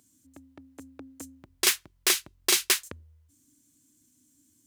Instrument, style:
drum kit, rock